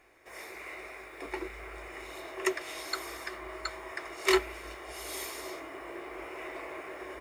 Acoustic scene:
car